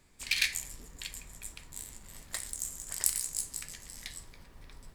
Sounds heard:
rattle, rattle (instrument), percussion, musical instrument, music